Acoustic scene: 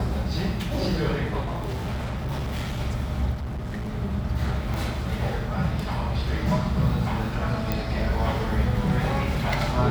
restaurant